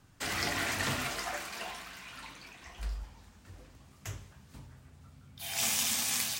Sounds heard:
footsteps, running water, toilet flushing